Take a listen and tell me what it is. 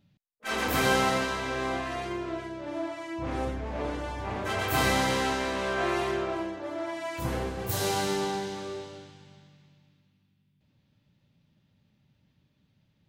Orchestral section ideal for moments of victory or an entrance to the royal palace.
Made in a DAW with Cinematic Studio Brass and some instruments of EWQL Symphonic Orchestra